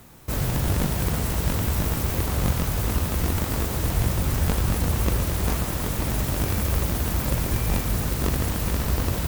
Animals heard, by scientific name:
Chorthippus apricarius